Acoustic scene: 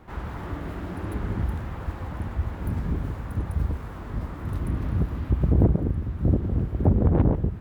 residential area